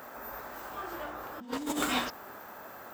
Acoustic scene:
elevator